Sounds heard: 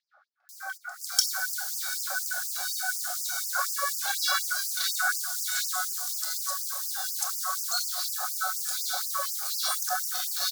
fowl, livestock and farm animals and working animals, animal